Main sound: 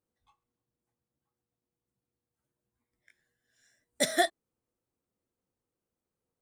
cough